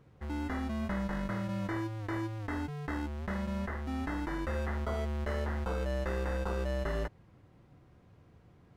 In game
You can use this loop for any of your needs. Enjoy. Created in JummBox/BeepBox.
atari, music, melody, electronic, arcade, retro, sample, 8bit, gameboy, chiptune, electro, loop, video-game, soundtrack, game, 8-bit, background